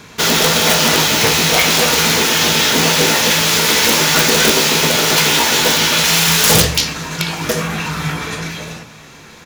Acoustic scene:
restroom